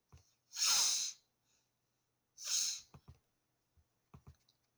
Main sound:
sniff